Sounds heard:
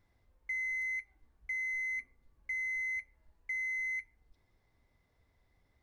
alarm